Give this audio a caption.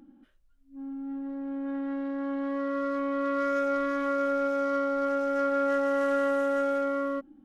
Part of the Good-sounds dataset of monophonic instrumental sounds.
instrument::flute
note::Csharp
octave::4
midi note::49
good-sounds-id::201
Intentionally played as an example of bad-dynamics